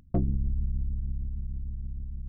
House Organ C#0
A multisampled house organ created on a shruthi 1 4pm edition. Use for whatever you want! I can't put loop points in the files, so that's up to you unfortunatel
Vibes, House, Multisampled, Organ, Happy-Hardcore